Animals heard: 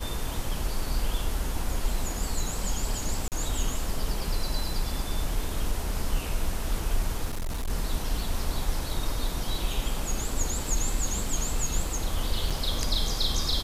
Black-and-white Warbler, Black-capped Chickadee, Black-throated Blue Warbler, Ovenbird, Pine Warbler, Red-breasted Nuthatch, Red-eyed Vireo